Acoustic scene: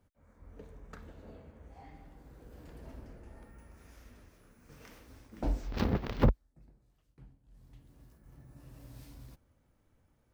elevator